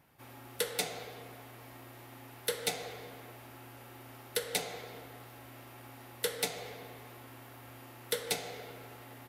Transfer Room Pump (Loud, Clicky, Reverb, Noisy, Heavy)
A short recording of a pump at a water treatment plant. Kind of a cool, loud, regular popping sound (albeit noisy). Recorded on an iphone mic with the Rode Reporter app. Recordings are close, medium, and far distance.
ambience, chunk, click, field-recording, hum, industrial, machine, machinery, mechanical, noise, pop, pump, reverb